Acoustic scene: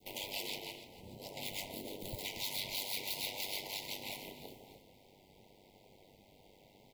restroom